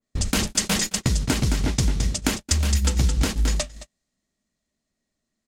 big beat, dance, funk, breaks